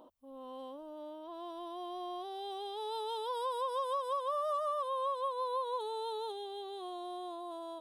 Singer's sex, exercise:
female, scales